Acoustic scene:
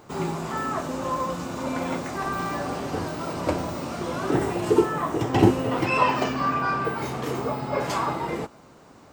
cafe